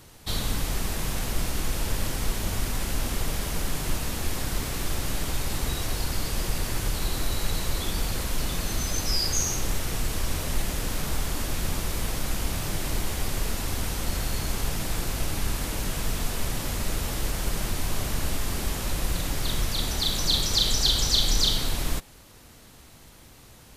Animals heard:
Black-throated Green Warbler, Ovenbird, Winter Wren